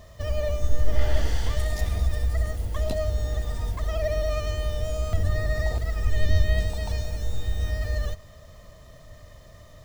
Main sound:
mosquito